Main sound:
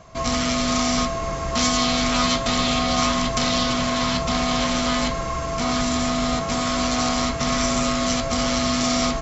slide rail